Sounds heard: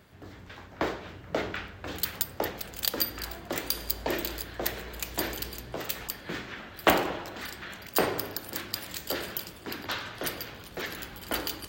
footsteps, keychain